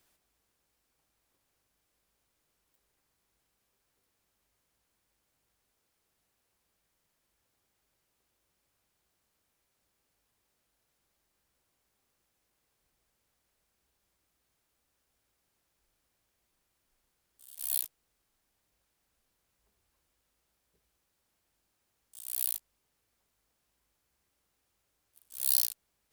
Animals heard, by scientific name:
Arcyptera fusca